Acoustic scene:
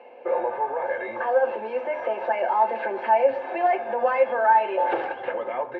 car